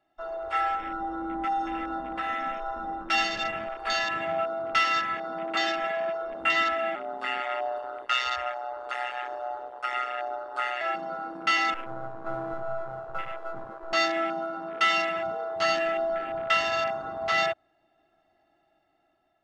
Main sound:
bell